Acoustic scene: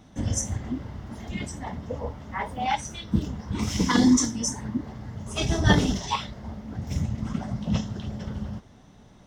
bus